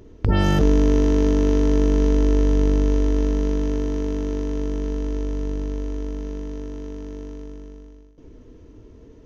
PPG 014 Sustained Organwave G#1
This sample is part of the "PPG
MULTISAMPLE 014 Sustained Organwave" sample pack. The sound is similar
to an organ sound, but at the start there is a strange attack
phenomenon which makes the whole sound weird. In the sample pack there
are 16 samples evenly spread across 5 octaves (C1 till C6). The note in
the sample name (C, E or G#) does not indicate the pitch of the sound
but the key on my keyboard. The sound was created on the Waldorf PPG VSTi. After that normalising and fades where applied within Cubase SX & Wavelab.